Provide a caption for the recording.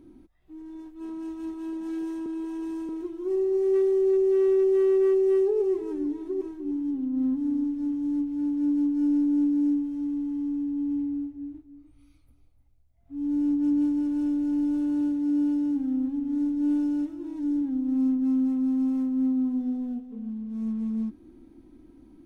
Native American Style A3 Bamboo Flute
I warm up with a few runs around one minute. I was working with my interface and laid this sample down. It is a Native American Style Flute made of bamboo with a fundamental note of A3. Thought I would stick it on here to give back a little.
Flute, A3, Low, Native, Bamboo